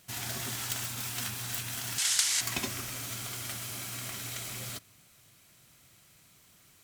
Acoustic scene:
kitchen